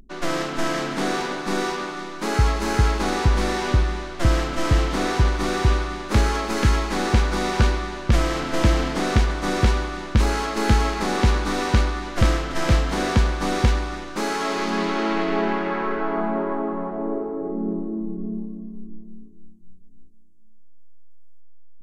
music game, title
Music created in Garage Band for games. Title music. (really bad tune, laugh if you want)